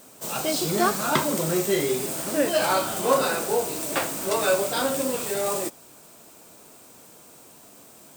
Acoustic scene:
restaurant